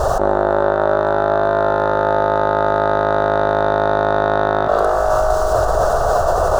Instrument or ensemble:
accordion